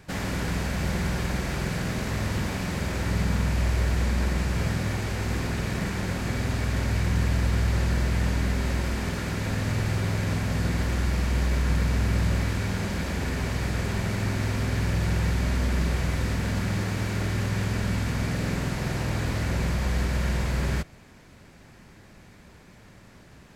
speed boat outboard motor medium gear down and shut off
boat, shut, off, gear, medium, speed, slow, outboard, down, motor